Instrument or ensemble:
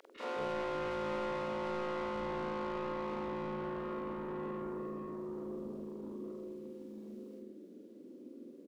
harpsichord